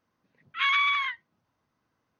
Funny Scream
A failed scream I took from one of my audios. It suppose to be somewhat a fangirl scream but since I'm don't scream really high, the result was this. XD
screen, cute, voice, cartoon, Funny